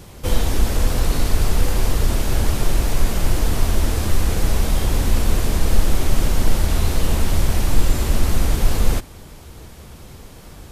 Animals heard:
Hermit Thrush, Mourning Dove